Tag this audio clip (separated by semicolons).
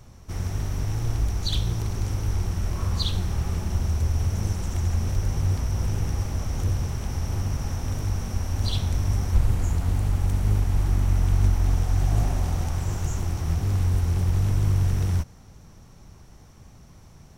hummingbird; neighborhood; backyard; ambience